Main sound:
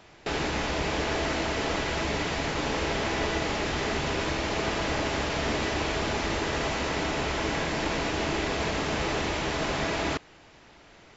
fan